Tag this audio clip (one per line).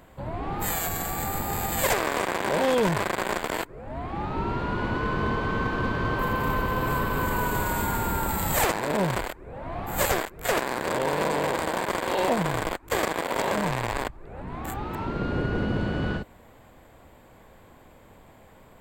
dental
dentist
gargling
pain
teeth
tooth